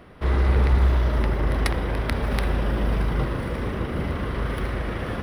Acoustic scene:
residential area